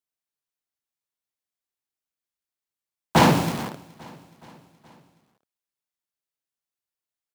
Hiting a window without breaking the glass